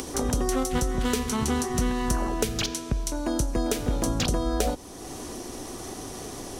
Sexy Jazz Loop
I created these perfect loops using my Yamaha PSR463 Synthesizer, my ZoomR8 portable Studio, Guitars, Bass, Electric Drums and Audacity. The music was written and performed by me.